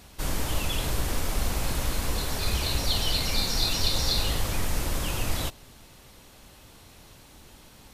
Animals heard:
Ovenbird, Red-eyed Vireo